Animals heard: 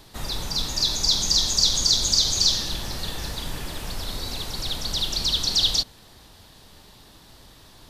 Hermit Thrush, Ovenbird